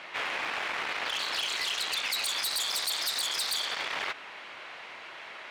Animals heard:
Mourning Warbler, Ovenbird